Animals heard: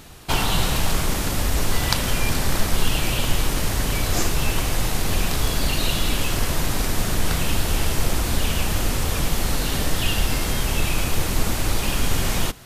Hermit Thrush, Red-eyed Vireo